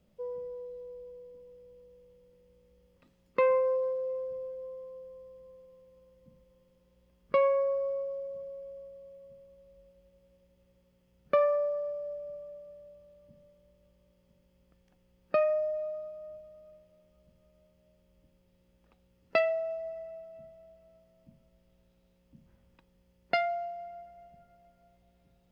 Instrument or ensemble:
electric guitar